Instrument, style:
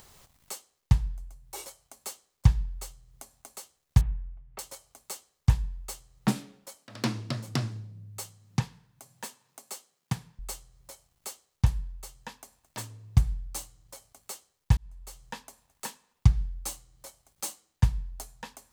drum kit, reggae